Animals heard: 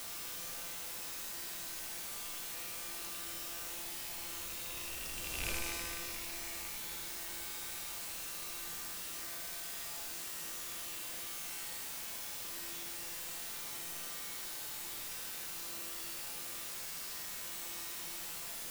Yellow-rumped Warbler